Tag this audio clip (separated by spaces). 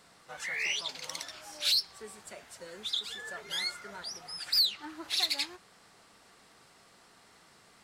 Exotic singing Superb Starling bird